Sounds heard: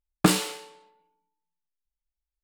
snare drum, drum, percussion, musical instrument, music